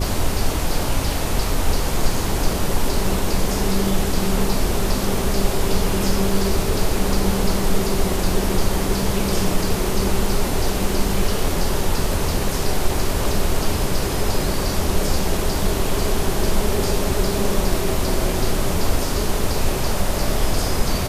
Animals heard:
Black-throated Green Warbler, Eastern Chipmunk